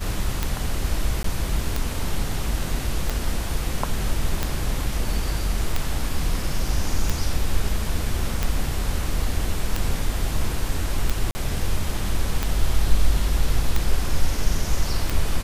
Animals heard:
Black-throated Green Warbler, Northern Parula